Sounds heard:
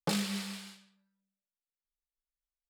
snare drum, drum, percussion, musical instrument, music